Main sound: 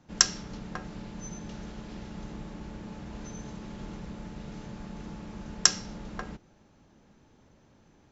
valve